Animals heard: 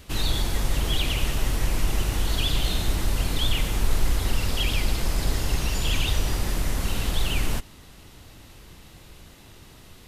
Blue-headed Vireo, Brown Creeper, Red-eyed Vireo, Unknown